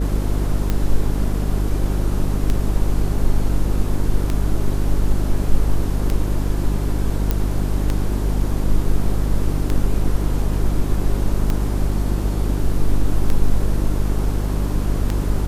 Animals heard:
Black-throated Green Warbler